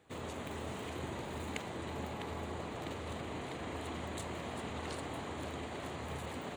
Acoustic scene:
street